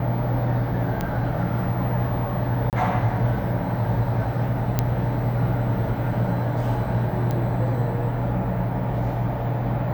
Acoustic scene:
elevator